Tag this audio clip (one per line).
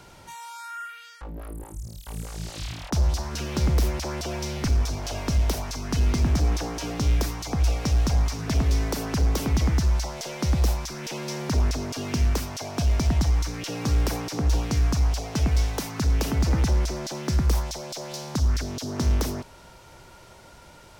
bass
music
dance
club
dubstep